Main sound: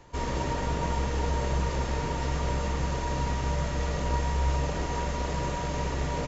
fan